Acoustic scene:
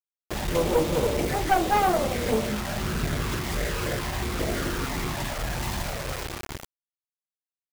elevator